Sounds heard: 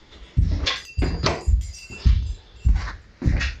footsteps, keychain